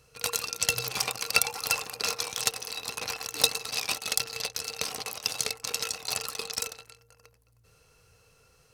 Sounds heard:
glass